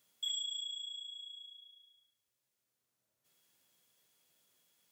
Microwave Ping
Chime noise extracted from a recording of a microwave running. Shorter decay due to noise fade-in after initial chime. Recorded with Voice Record Pro on Samsung Galaxy S8 smartphone and edited in Adobe Audition.
bell, ding, household, kitchen, microwave